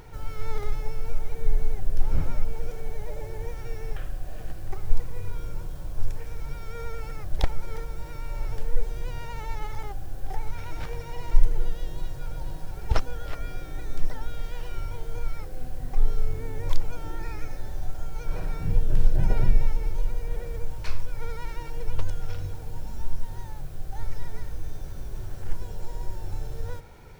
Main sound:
mosquito